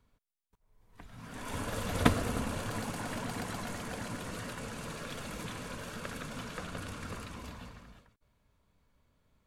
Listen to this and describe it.
Sound of household chores.
chores, CZ, Czech, household, Pansk, Panska